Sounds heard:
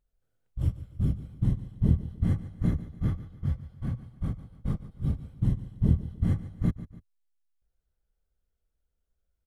breathing, respiratory sounds